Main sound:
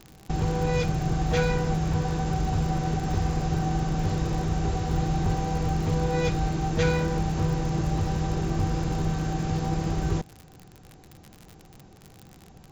slide rail